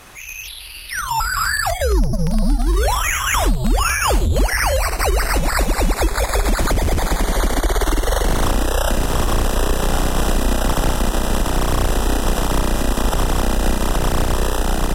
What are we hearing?
RISERS 26 165-8 with tail
Analog Seqencing and Digital Samples